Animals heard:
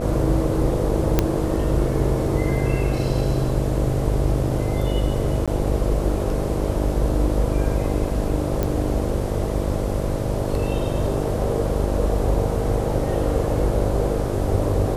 Wood Thrush